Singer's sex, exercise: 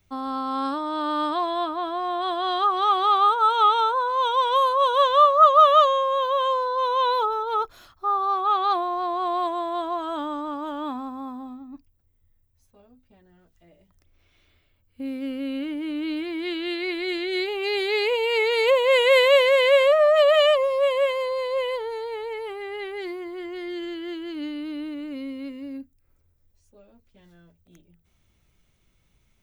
female, scales